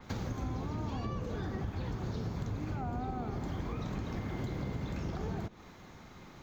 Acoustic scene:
park